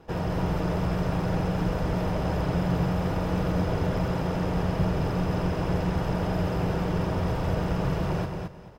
Computer Fan Loop
A recording of my PC fan. Sounds a lot like any common air conditioner.
ac, air, fan, high-quality, outside, wind